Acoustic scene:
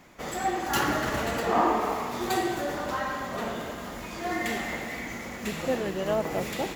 subway station